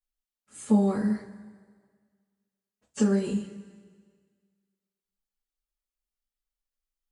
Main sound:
speech